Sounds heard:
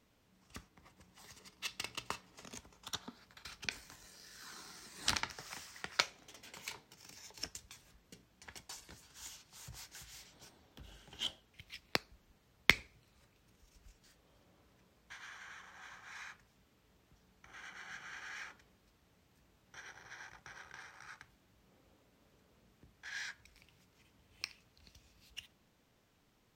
light switch